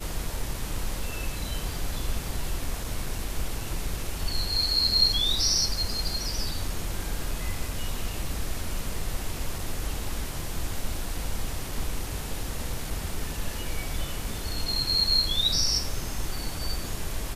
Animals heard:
Black-throated Green Warbler, Hermit Thrush, Yellow-rumped Warbler